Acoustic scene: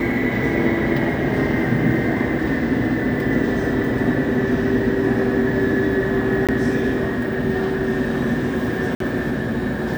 subway station